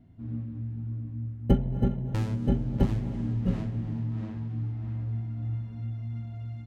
freaky news
A musical scene supporting suspenseful moments
weird, psycho, freak, suspense, science-fiction, dark, music, crazy, freaky, horror, space, sci-fi